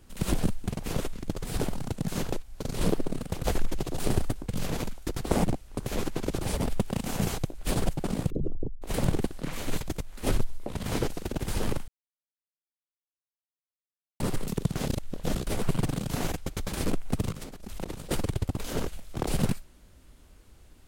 fotsteg mjuk snö 4
Footsteps in soft snow. Recorded with Zoom H4.
footsteps, soft